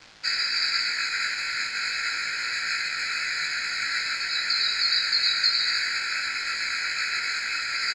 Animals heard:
Dark-eyed Junco, Ovenbird